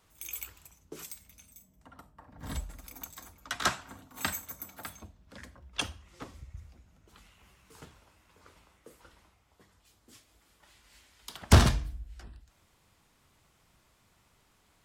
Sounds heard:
door open close, footsteps, keychain, window open close